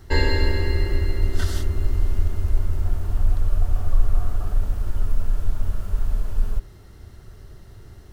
Toy records#23-F4-04
Complete Toy Piano samples. File name gives info: Toy records#02(<-number for filing)-C3(<-place on notes)-01(<-velocity 1-3...sometimes 4).
toys, sample, instrument, toypiano, toy, piano, samples